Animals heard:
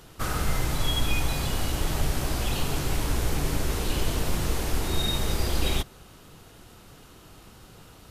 American Crow, Hermit Thrush, Red-eyed Vireo